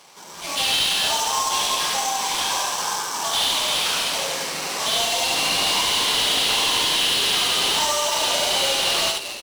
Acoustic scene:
subway station